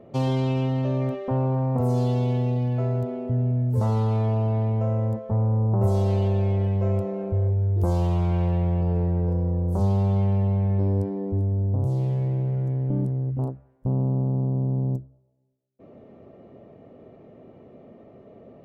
FakeRhodes pop (Cmajor-120bpm)
rhodes, piano, loop, keys, keybord, pop, 120bpm, loopable